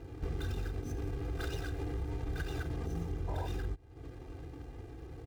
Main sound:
slide rail